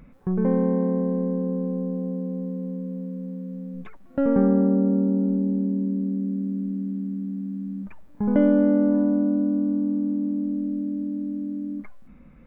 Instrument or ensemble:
electric guitar